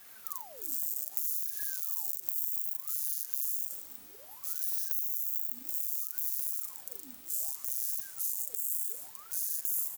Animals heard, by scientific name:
Uromenus elegans